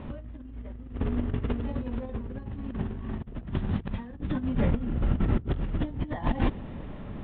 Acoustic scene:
bus